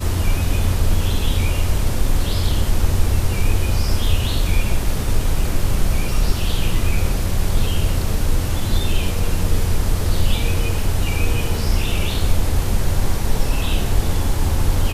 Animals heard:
American Robin, Red-eyed Vireo